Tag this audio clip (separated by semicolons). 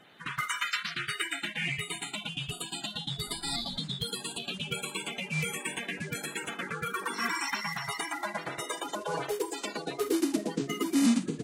intro; fantasy; loop; computer; robot; intresting; mystery; marvel; wave; Arcade; game; electronics